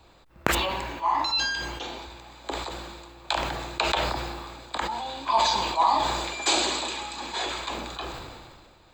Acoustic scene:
elevator